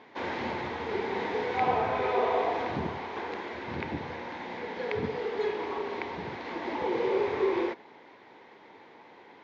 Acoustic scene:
subway station